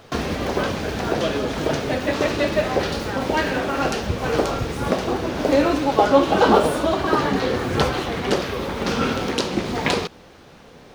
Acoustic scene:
subway station